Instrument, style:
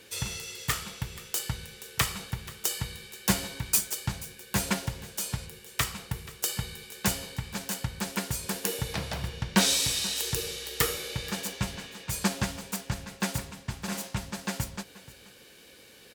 drum kit, latin